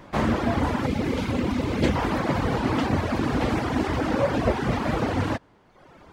140814 Graz MainStationPlaza F
Surround field recording of the square outside the main railway terminal in Graz/Austria, facing the train station away from the bus terminal. City traffic can be heard in the background, people are walking in the mid and near field.
Recorded with a Zoom H2.
These are the FRONT channels of a 4ch surround recording, mics set to 90° dispersion.
ambiance, open, urban, exterior, city, Europe, public, busy, field-recording, footsteps, Graz, traffic, people